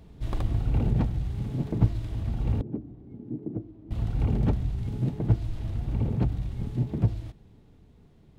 Windshield Wipers
Sitting in the car with the wipers going. You can hear the rain and the wipers at a moderate setting.
machine, windshield, wipers, rain, environmental-sounds-research, car